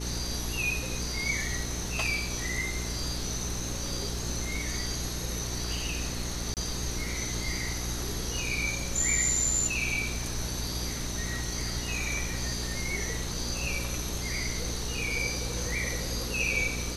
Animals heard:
Amazonian Motmot, Black-billed Thrush, Black-faced Antthrush